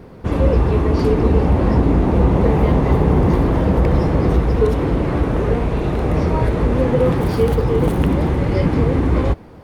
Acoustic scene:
subway